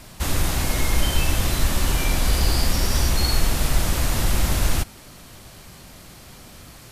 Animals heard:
Black-throated Green Warbler, Hermit Thrush